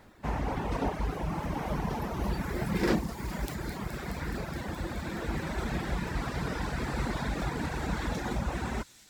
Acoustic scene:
street